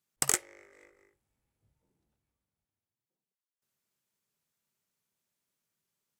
Recorded knifes blades sound.